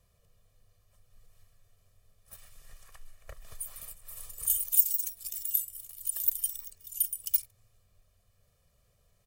Key out of the pocket
A key pulled out of a pocket.